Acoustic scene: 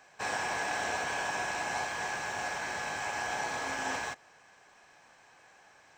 subway